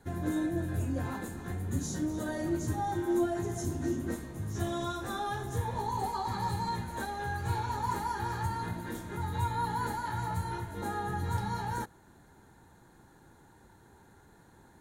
taipei street karaoke
woman singing karaoke in a street in taiwan
city, field-recording, karaoke, people, singing, soundscape, street, voice